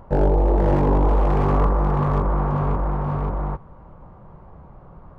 making a bass and putting some delay and reverb in fl studio :D
overwhelming, nightmare, sinister, terrifying, spectre, eerie, fear, haunted, macabre, phantom, creepy, spooky, echo, chill